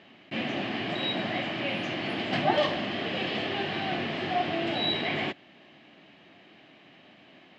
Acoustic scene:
subway station